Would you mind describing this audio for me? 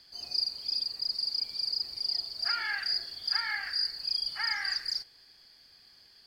Pinzon Vulgar :: Common chaffinch
En primer plano canta un pinzón vulgar, hay un fondo de grillos, se oye el graznido de una corneja.
Grabado el 01/06/14
In the foreground singing a common chaffinch, there is a background of crickets, the caw of a carrion crow is heard.
Recorded on 01/06/14
birds, chaffinch, crickets, crow, grillos, La-Adrada, naturaleza, nature, pajaros, pinzon-vulgar, Spain